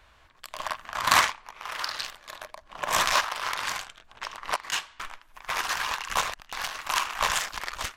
Forbes Project 1 1#13
Found a jar of vitamin and shook it in random ways.
MTC500-M002-s13Vitamin, a, rat, shakerrattlepop